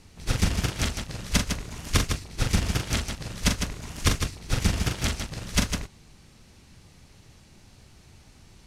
wax paper cut looped played backwards & layered with original
I took a clip from the audio I recorded of wax paper crinkling, cut a segment from it, played it backwards, put it on loop, layered it with the original, and this is what I got. There is an somewhat syncopated pattern to the sounds, but the audio is cut off before it makes a full cycle. Enjoy.
experimental, logic